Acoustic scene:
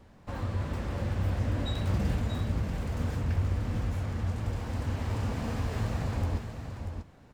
bus